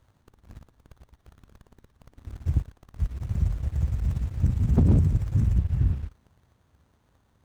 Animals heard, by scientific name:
Omocestus viridulus